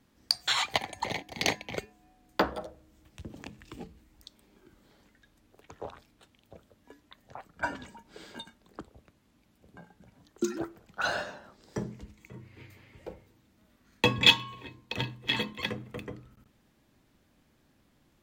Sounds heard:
cutlery dishes